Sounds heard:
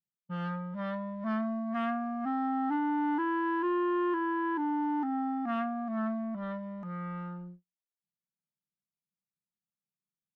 wind instrument and woodwind instrument, musical instrument, music